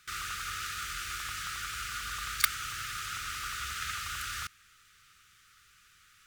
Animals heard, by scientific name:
Poecilimon tessellatus